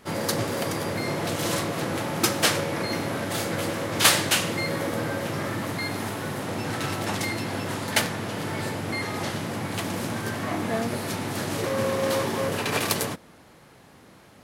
Cash register beeping, radio on the background, seller thanking.